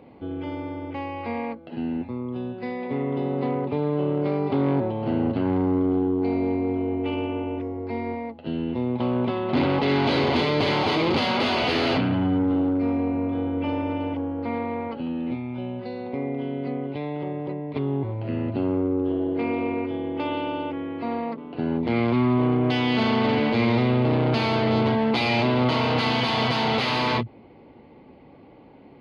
Tele Bridge Arpeggio Theme
Boost on, bright switch off showing dynamic range. Recorded with an SM57 into a Steinberg UR824 using cubase with no sound processing or eq'ing.
sample, guitar, amplifier